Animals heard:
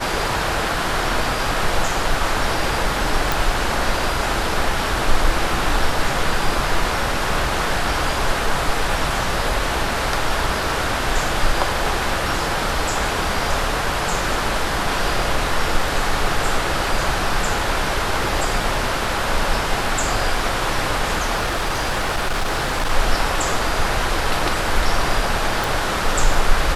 Rufous-capped Warbler, Yellow Warbler